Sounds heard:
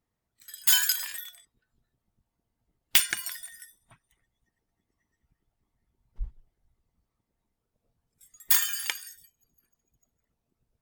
shatter, glass